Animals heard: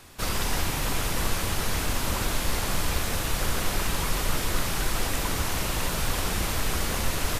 Black-throated Green Warbler